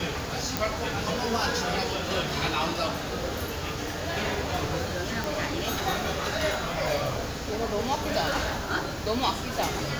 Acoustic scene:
crowded indoor